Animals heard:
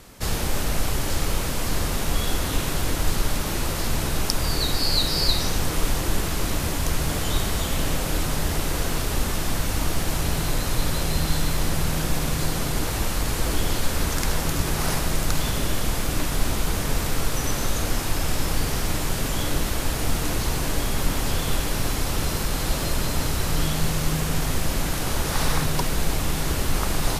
Black-throated Blue Warbler, Black-throated Green Warbler, Yellow-rumped Warbler